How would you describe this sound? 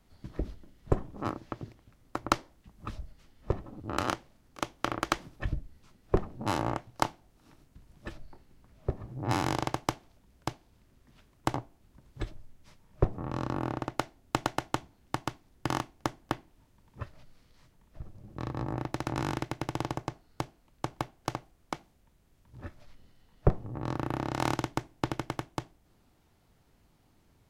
the sound of squeaky floorboards in a house in london
house, squeaky, floorboards, squeaking, walking, squeak, creaky, london, floor